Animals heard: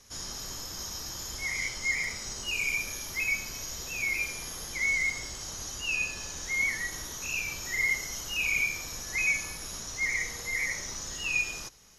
Amazonian Motmot, Black-faced Antthrush, Hauxwell's Thrush